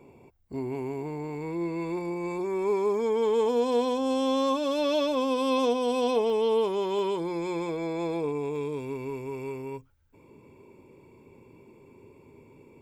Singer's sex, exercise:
male, scales